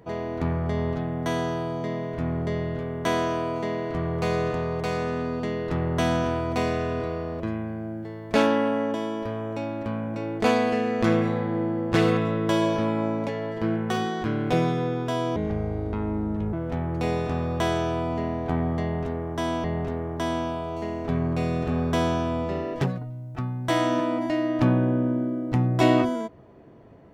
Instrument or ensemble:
acoustic guitar